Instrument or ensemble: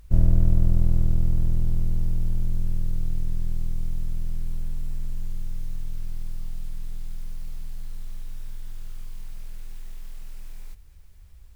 fm piano